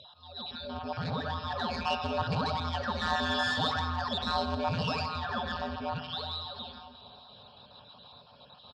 CharlotteRousseau 2013 2014 Didgeridoo
I generated a track :320 Hz. I used an effect "wahwah" and I modified the phase.
I changed the speed (-74). I normalized and I used a melted in opening and closing. it's made me think of the sound of the Didgeridoo.
instrument, Didgeridoo